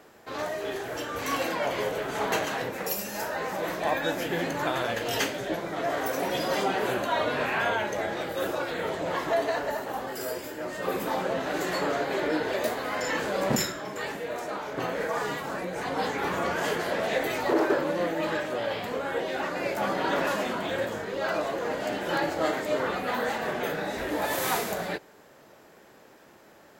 Bill's Cafe in San Jose, California during the busy Sunday brunch time slot.
Simply recorded with my Samsung S8 phone. I was mainly curious to see what the spectrum of frequencies looked like, because it was comically loud in there.
atmo, atmosphere, background-sound, ambiance, kitchen, restaurant, ambient, noise, atmos, soundscape, fx, atmospheric, background, cafe, amb